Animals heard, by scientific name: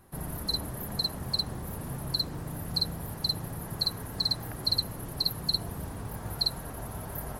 Acheta domesticus